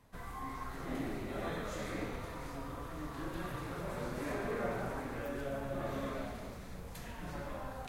environment 1st floor
Environment noise of the first floor of the library. People talking and reverberation. Recorded with a tape recorder in the library / CRAI Pompeu Fabra University.
1st, campus-upf, environment, floor, library, UPF-CS14